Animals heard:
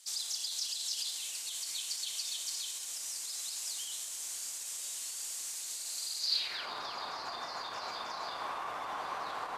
Blue-headed Vireo, Chestnut-sided Warbler, Ovenbird, Pine Warbler